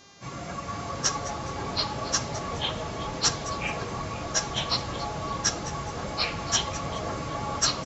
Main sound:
valve